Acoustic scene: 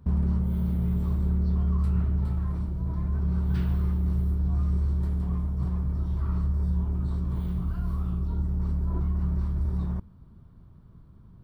elevator